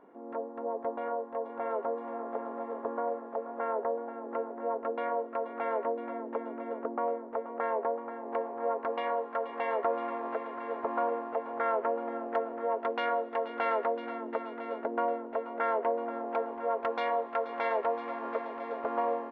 Sequenced antialiased Saws as Chords with Filter Modulation at the complete Sound. Created with Absynth 5 ... I imagined a sleeping Sequence in combination with the Punchbass Sound allready in Music Samples and some wide reverbed Drum Sounds. Created in Music Studio